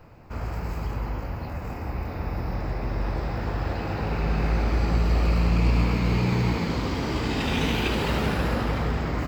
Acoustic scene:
street